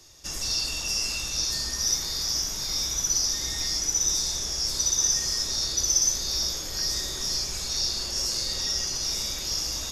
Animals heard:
Hauxwell's Thrush, Little Tinamou